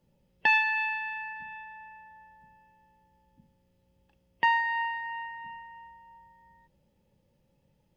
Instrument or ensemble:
electric guitar